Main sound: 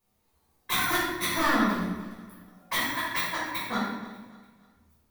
cough